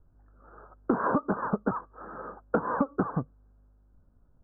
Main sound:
cough